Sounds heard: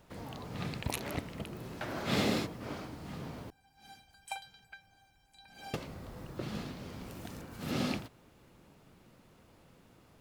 livestock and farm animals and working animals, animal